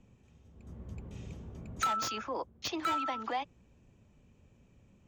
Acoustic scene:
car